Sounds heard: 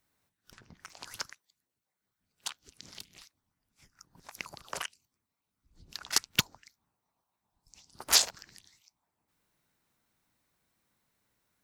hands